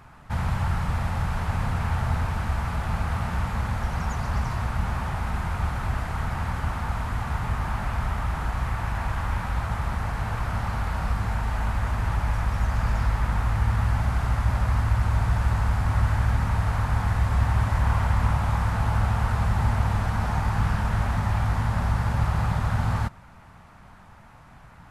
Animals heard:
Chestnut-sided Warbler